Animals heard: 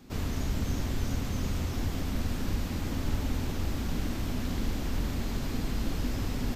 Black-and-white Warbler, Yellow-rumped Warbler